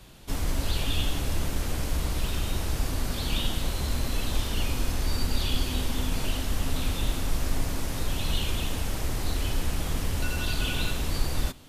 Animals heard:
Blue Jay, Eastern Wood pewee, Red-eyed Vireo